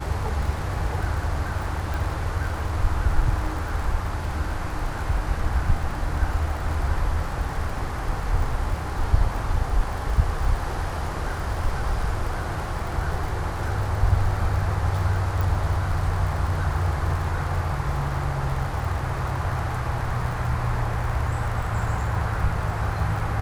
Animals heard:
American Crow, Black-capped Chickadee